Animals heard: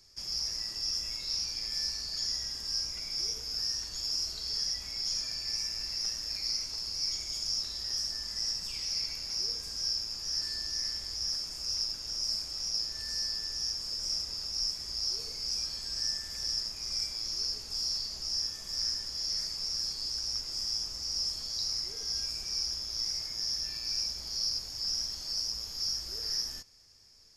Amazonian Motmot, Gray Antbird, Hauxwell's Thrush, Little Tinamou, unidentified bird